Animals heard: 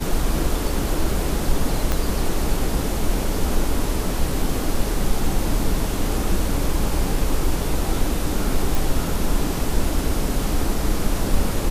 Winter Wren